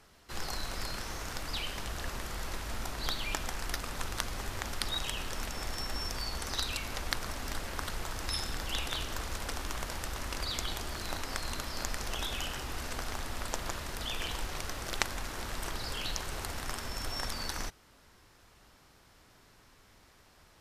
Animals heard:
Black-throated Blue Warbler, Black-throated Green Warbler, Red-eyed Vireo